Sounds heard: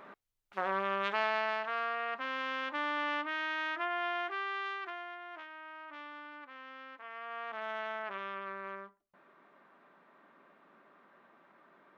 trumpet, brass instrument, musical instrument, music